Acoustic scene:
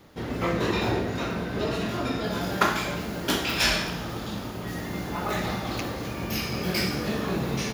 restaurant